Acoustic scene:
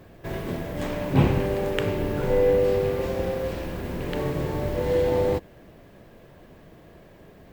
elevator